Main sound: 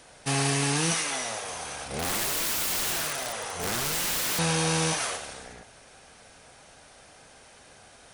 chainsaw